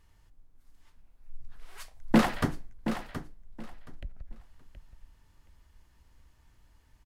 Books are falling down.